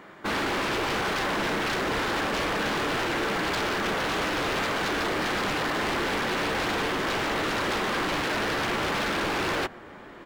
bath filling 2
8 minutes of a bathtub filling with water. Recorded at home for sound effects for a play.
bathtub, water